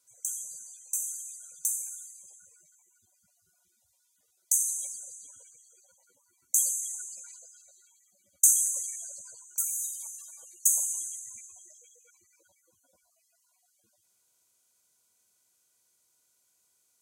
high-hat cadenza
striking top hi-hat independently
cymbal, drone, dry-cymbals, hi-hat, overtones